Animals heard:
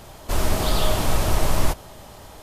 Red-eyed Vireo